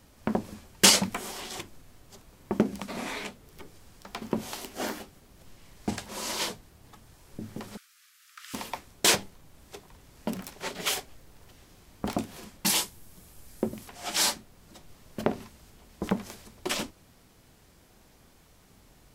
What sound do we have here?
wood 06b ballerinas shuffle
Shuffling on a wooden floor: ballerinas. Recorded with a ZOOM H2 in a basement of a house: a large wooden table placed on a carpet over concrete. Normalized with Audacity.